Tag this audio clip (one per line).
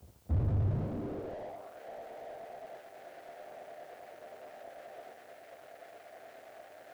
faint
hiss
interference
longwave
noise
radio
shortwave
signal
tube